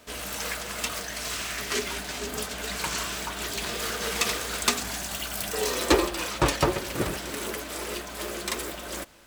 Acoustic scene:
kitchen